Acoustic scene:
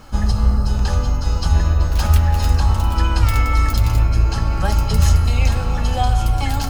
car